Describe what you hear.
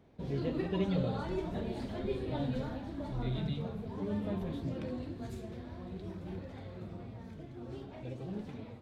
Classroom Ambience (before class)
Ambient from a classroom where people are still not in their seat, it was before class at 3 PM. Recorded with Rode Videomic Pro.
ambiance, ambience, ambient, atmosphere, background, class, classroom, college, field-recording, general-noise, murmuring, school, soundscape, students, white-noise